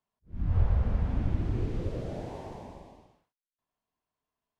jobromedia-bullet-speedup-finnished
This is an effect when you go out of slow motion mode in games like Max Payne, and movies like the Matrix.
matrix, game, slow-motion, up